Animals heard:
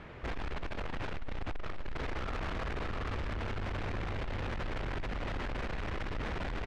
American Crow